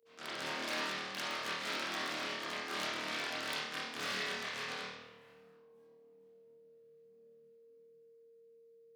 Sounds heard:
gunshot and gunfire, fireworks, explosion